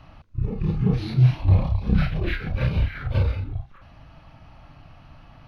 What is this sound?
Alien Voice Speak
Layered voice with effects applied in Audacity.
daemon, dragon, alien, evil, scream, ur-quan, monster, roar, devil, Cthulhu, cutethulhu, lion